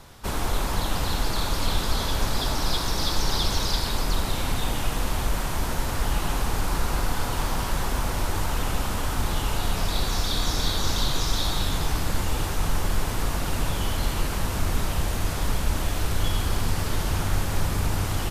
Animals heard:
Ovenbird, Red-eyed Vireo